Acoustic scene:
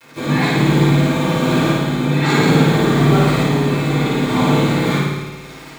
subway